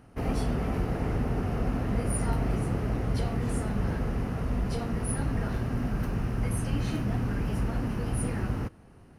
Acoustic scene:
subway